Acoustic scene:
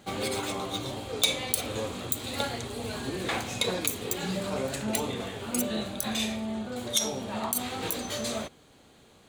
restaurant